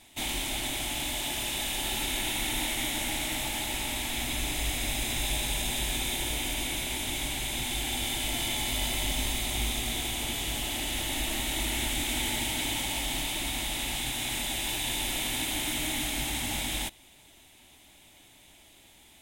Heavily processed noise
Mucking about throwing a lot of filters and effects onto white noise.